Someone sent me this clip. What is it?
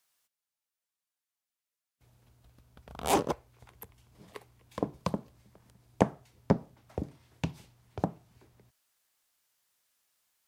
High-heeled shoe heavy weight